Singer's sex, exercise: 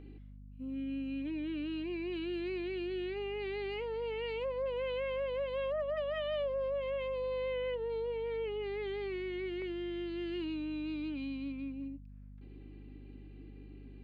female, scales